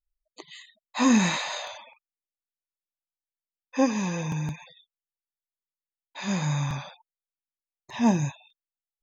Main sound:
sigh